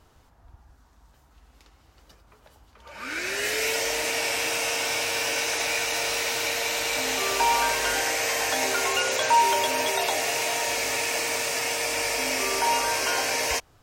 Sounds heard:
phone ringing, vacuum cleaner